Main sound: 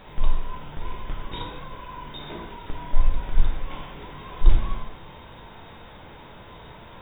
mosquito